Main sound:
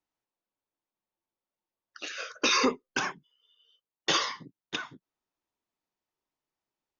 cough